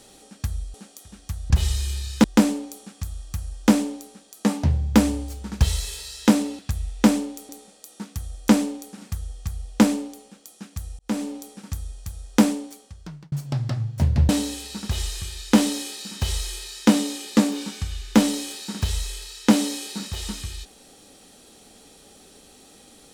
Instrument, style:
drum kit, funk